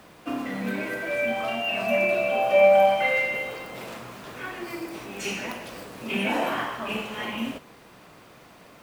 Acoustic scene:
subway station